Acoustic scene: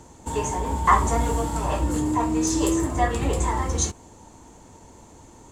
subway